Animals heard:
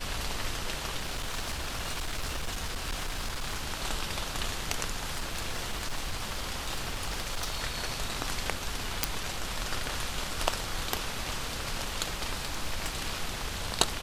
Black-throated Green Warbler